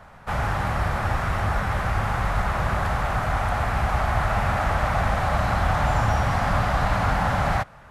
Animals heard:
Song Sparrow